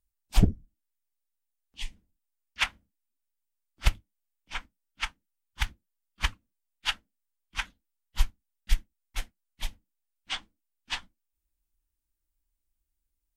swooshes and swishes
me swinging various objects in front of my microphone to get loud swooshes. recorded at my desk, slightly edited to remove background noise
foley, swish, swoosh, swooshes, weapon, woosh